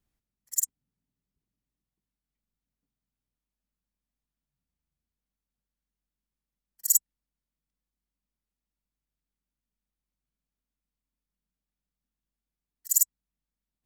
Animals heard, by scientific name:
Pholidoptera transsylvanica